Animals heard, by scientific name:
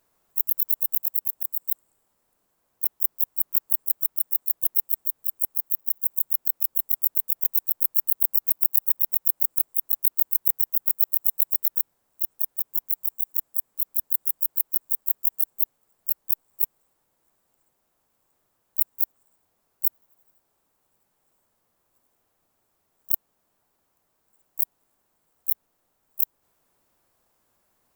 Decticus verrucivorus